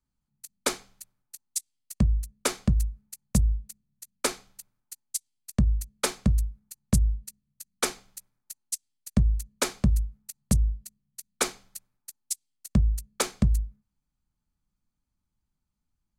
postdubstep-loop1
This is a Post-Dubstep loop I put together in Renoise at 134.
garage, loops, 909, tracker, future, renoise, future-garage, 808, post-dubstep, dubstep